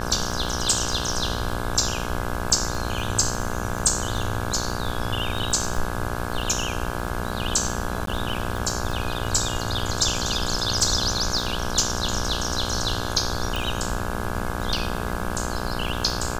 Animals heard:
Chestnut-sided Warbler, Eastern Chipmunk, Eastern Wood pewee, Hermit Thrush, Ovenbird, Red-eyed Vireo